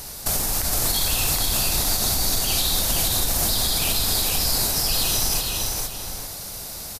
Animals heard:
Black-throated Blue Warbler, Ovenbird, Red-eyed Vireo